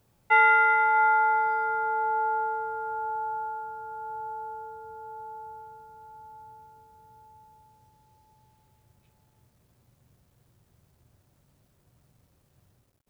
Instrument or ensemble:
tubular bells